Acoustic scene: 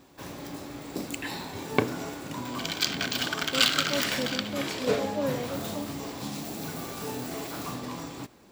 cafe